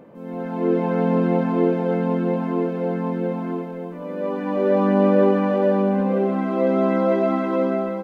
Electronic strings recorded from a MicroKorg. Rising melodic swell of sound.
electronica, synth